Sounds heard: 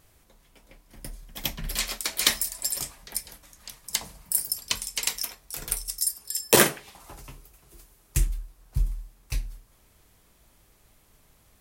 footsteps, keychain